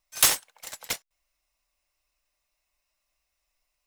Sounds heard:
glass